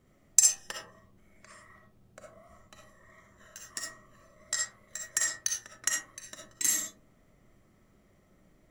Stirring Tea
Stirring hot tea in mug with spoon.
stir, mug